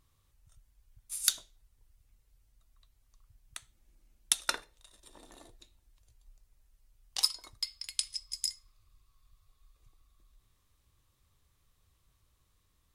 Bottle Cap Pop
The sound of the cap being pried off of a beer bottle.
pop, cap, open, beer, bottle